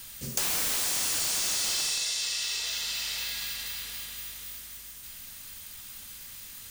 Sting, rimshot, drum roll (smooth)
Made with Reason by Propellerhead Software.